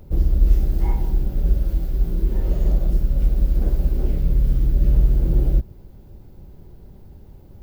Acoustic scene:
elevator